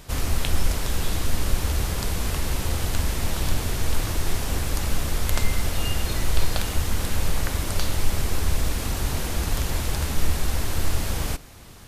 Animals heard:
Hermit Thrush